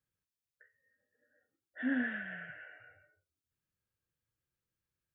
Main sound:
sigh